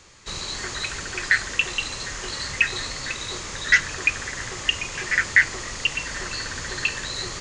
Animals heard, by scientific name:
Boana bischoffi, Boana leptolineata, Elachistocleis bicolor, Physalaemus cuvieri, Sphaenorhynchus surdus